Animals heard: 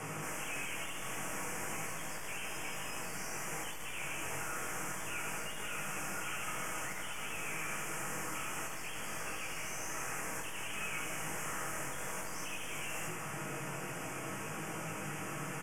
American Crow, Black-throated Blue Warbler, Black-throated Green Warbler, Eastern Wood pewee, Red-eyed Vireo